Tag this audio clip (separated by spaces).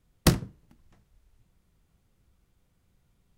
plastic field-recording furniture ambient noise shoe-bin plastic-door shoe-rack